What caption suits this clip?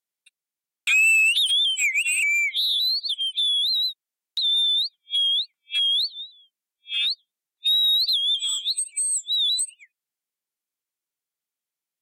Alien birds warbling.